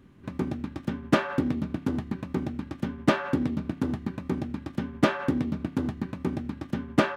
Indian Fill
A cool Indian Percussion fill at 123 BPM.
123, auxillary, beat, bpm, drum, fill, india, indian, kit, percussion, snickerdoodle